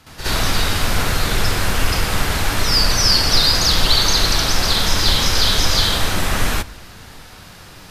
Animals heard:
Louisiana Waterthrush, Ovenbird